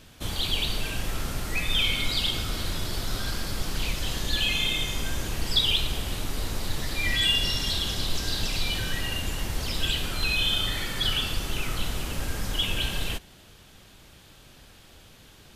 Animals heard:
American Crow, Black-and-white Warbler, Ovenbird, Red-eyed Vireo, Wood Thrush